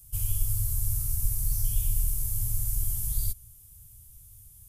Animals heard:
Red-eyed Vireo